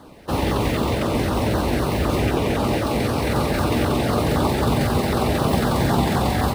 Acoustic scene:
residential area